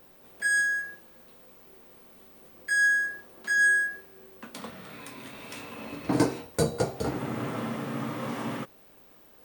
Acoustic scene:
kitchen